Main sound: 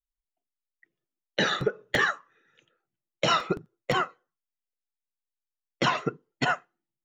cough